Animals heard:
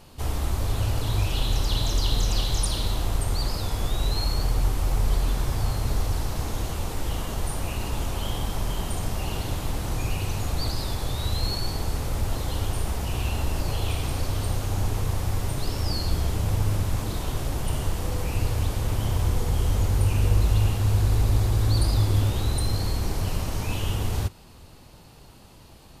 Black-throated Blue Warbler, Eastern Wood pewee, Mourning Dove, Ovenbird, Scarlet Tanager